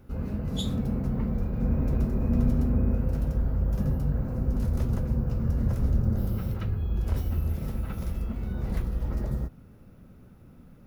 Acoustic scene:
bus